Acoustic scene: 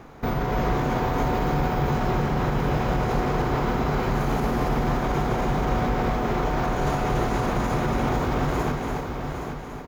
elevator